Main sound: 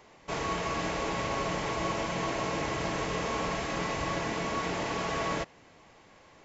fan